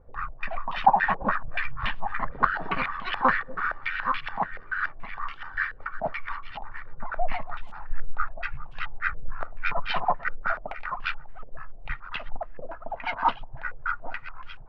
Waddling of Ducks
A small waddling of cayuga drakes and hens honking and dweeting